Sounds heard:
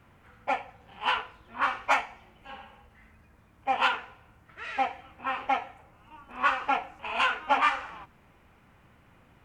bird vocalization and bird call and bird song, bird, wild animals, animal